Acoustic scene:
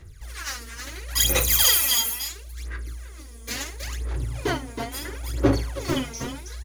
kitchen